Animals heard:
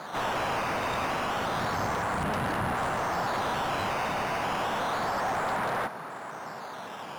Tufted Titmouse